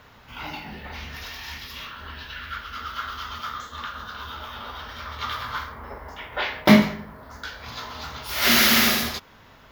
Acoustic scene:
restroom